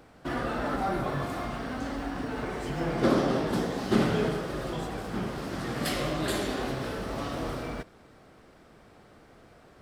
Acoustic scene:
cafe